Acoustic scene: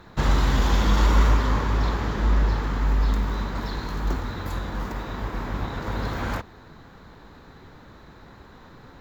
street